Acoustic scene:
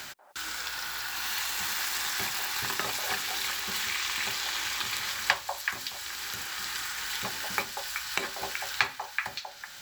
kitchen